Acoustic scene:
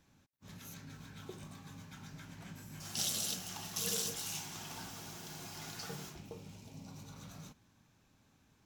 restroom